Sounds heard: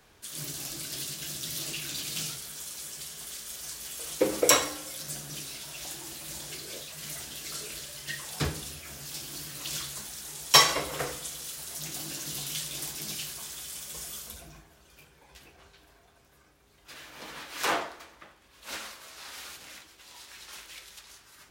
cutlery dishes, running water